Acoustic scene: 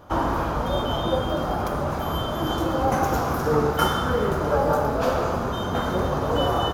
subway station